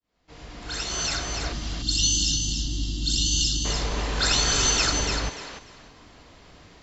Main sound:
slide rail